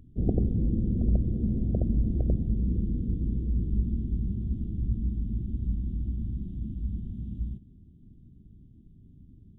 Nuclear distant
Distant nuclear blast.
explosion, nuclear